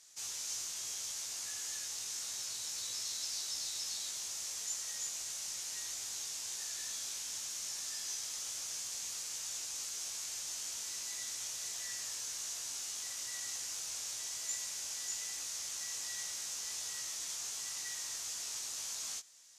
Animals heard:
Black-throated Green Warbler, Blue Jay, Ovenbird